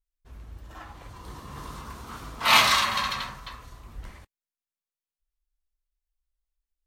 sliding gate
A motorized gate opening on manual and scratching the gear.
OWI, steel, gate